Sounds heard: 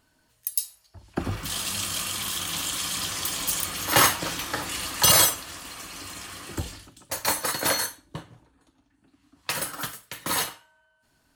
cutlery dishes, running water